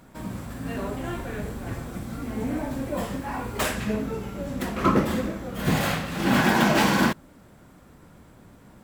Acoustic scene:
cafe